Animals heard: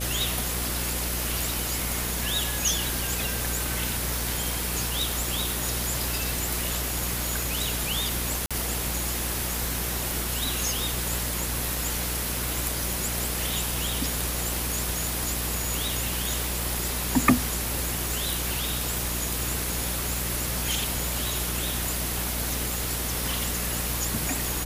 Red-backed Scrub-Robin